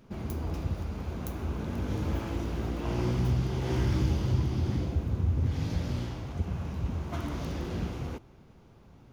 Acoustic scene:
residential area